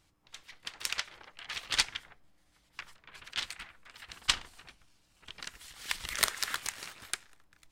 Paper being shuffled around, pencils being rolled on a table, and misc. office equipment being handled on a table. Useful for cropping out one or two sounds for your projects. I created this as foley for a stop-motion film project. I'll also upload a few individual sounds cut from this roll.